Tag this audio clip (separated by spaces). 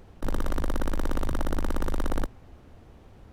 by minigun